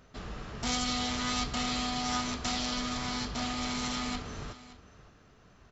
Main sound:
slide rail